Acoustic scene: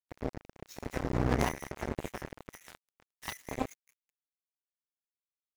bus